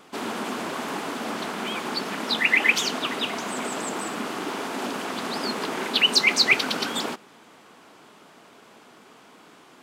20160414 nightingale.stream.09
Nightingale singing in foreground, stream babbling in background. Audiotechnica BP4025 inside blimp, Shure FP24 preamp, PCM-M10 recorder. Recorded near La Macera (Valencia de Alcantara, Caceres, Spain)